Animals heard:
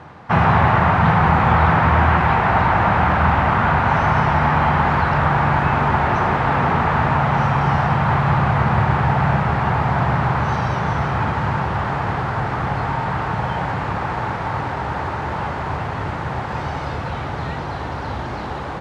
Gray Catbird